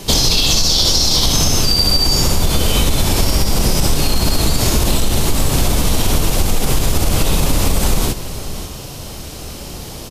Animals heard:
American Robin, Black-throated Green Warbler, Hermit Thrush, Ovenbird, Red-eyed Vireo